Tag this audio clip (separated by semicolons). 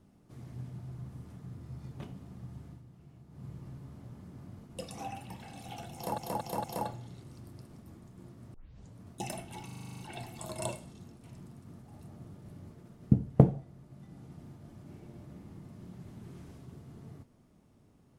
foley; glasses; mono; pour; pouring